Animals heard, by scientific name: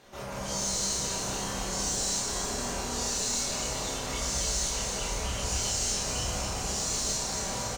Neotibicen robinsonianus